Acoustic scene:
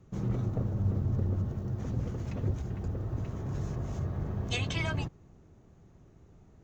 car